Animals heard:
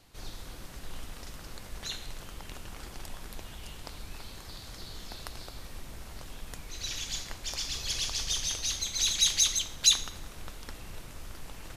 American Robin, Ovenbird, Tufted Titmouse